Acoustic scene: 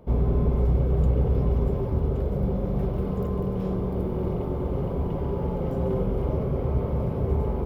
bus